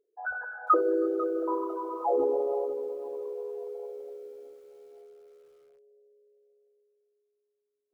A phrase in style of Debussy and contemporaries.
story-telling, atmosphere